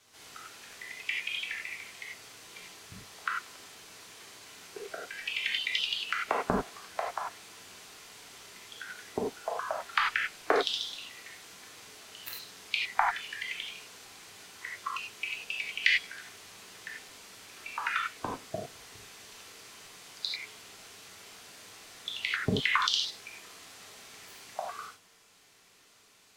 East Finchley Bats 26th July 2018
Silence truncated
Microphone: Magenta Bat5
Recorder: Olympus LS10
Processing: Audacity
Location: East Finchley
Bats, Field, recording, Wildlife